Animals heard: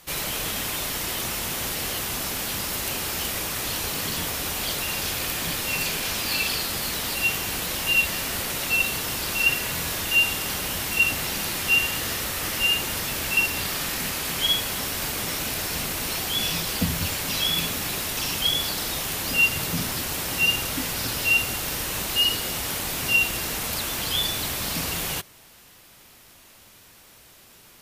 White-browed Robin-Chat